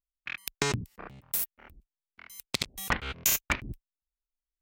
BuzzBleeps 125bpm05 LoopCache AbstractPercussion
Abstract Percussion Loop made from field recorded found sounds
Loop, Percussion, Abstract